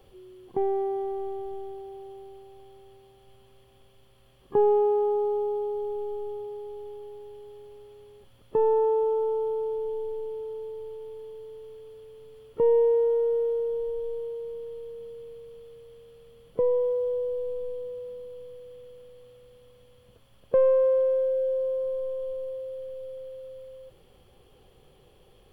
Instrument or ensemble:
electric guitar